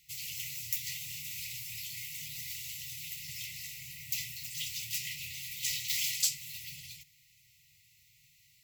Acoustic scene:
restroom